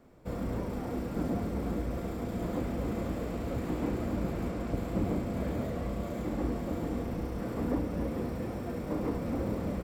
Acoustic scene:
subway